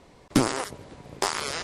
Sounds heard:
fart